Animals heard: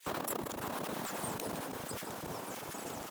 Hawaii Amakihi